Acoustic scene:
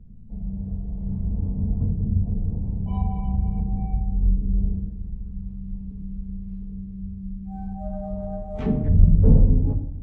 elevator